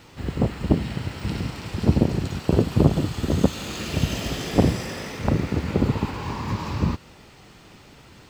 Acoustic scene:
street